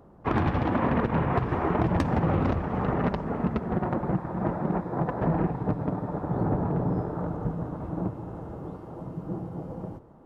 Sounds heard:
thunder, thunderstorm